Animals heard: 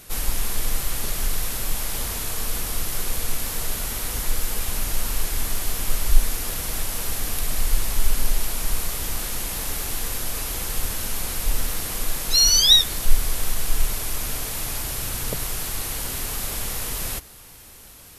Hawaii Amakihi